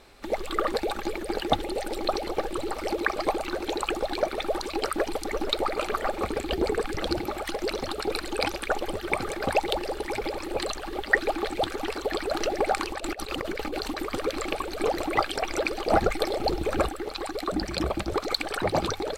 Bubbles being blown through a straw into a glass of water. Works well as a looping sound effect.